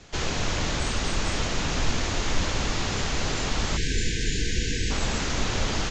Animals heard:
Golden-crowned Kinglet